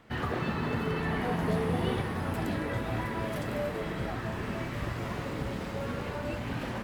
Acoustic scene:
street